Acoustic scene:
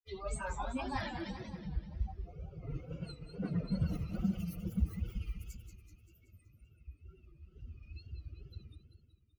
subway